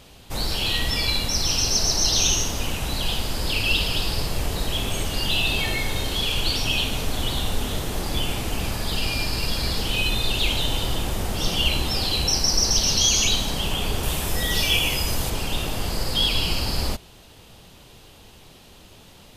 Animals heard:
Black-throated Blue Warbler, Hermit Thrush, Pine Warbler, Red-eyed Vireo, Wood Thrush